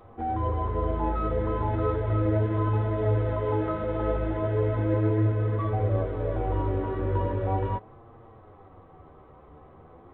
relaxation music #51
Relaxation Music for multiple purposes created by using a synthesizer and recorded with Magix studio.